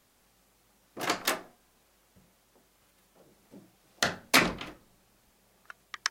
Open/close door
A recording of a person opening and closing a door. The blank space in between the opening and the closing can be taken out. This would be a great piece of audio to use in a movie or video.
close, close-door, closing, closing-door, Door, open, open-door, opening, opening-door, shut, shut-door, shutting, shutting-door, wood, wooden